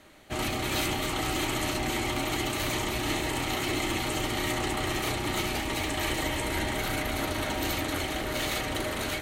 Sound of a bandsaw running, including start and stop
bandsaw, machine, mechanical, motor, power-tools, whir, work-shop